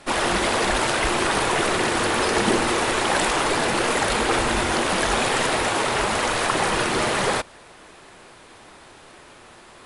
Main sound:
stream or river